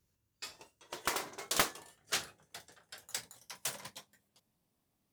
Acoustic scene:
kitchen